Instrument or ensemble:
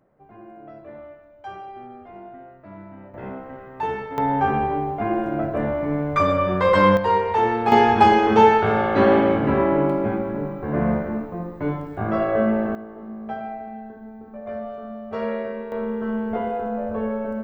solo piano